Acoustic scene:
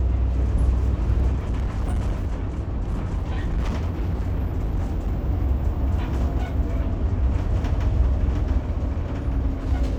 bus